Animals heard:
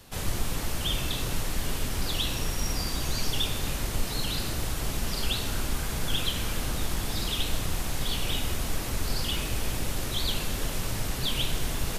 Black-throated Green Warbler, Red-eyed Vireo